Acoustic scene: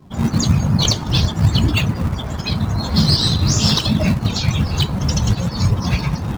park